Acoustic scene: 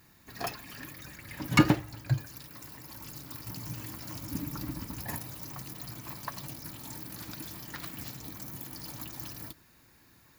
kitchen